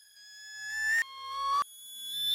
Rising Tone
A 'C' note reversed, reverbed and with a pitch increase. Did it three times changing the 'C' note to G#, A among others.
c, increase, pitch, up